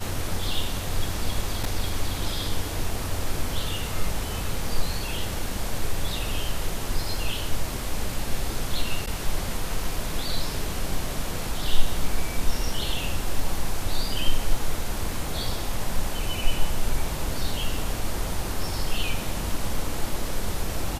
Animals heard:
Hermit Thrush, Ovenbird, Red-eyed Vireo